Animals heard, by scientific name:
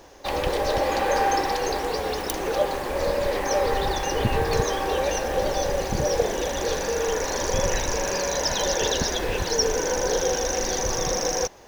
Tettigonia viridissima